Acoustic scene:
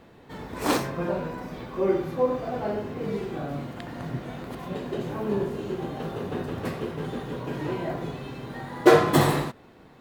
cafe